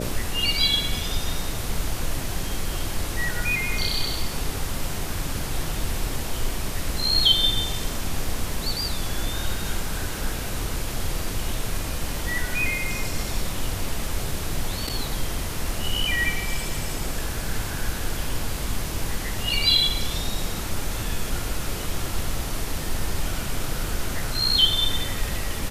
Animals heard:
American Crow, Blue Jay, Eastern Wood pewee, Wood Thrush